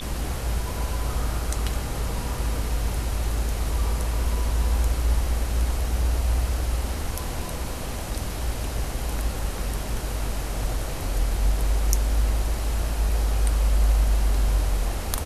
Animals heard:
Canada Goose